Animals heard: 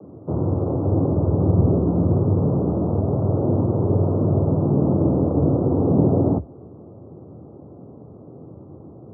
Eurasian Skylark, Hawaii Amakihi